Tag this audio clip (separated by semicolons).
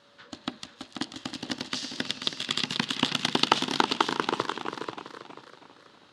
scrape; scratch